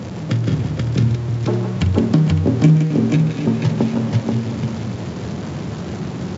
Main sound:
guitar